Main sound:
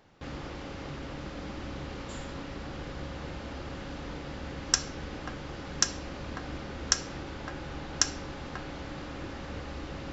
valve